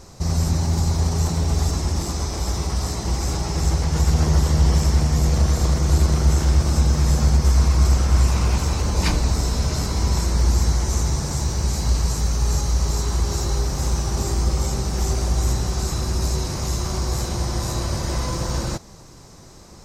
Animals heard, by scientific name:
Megatibicen dealbatus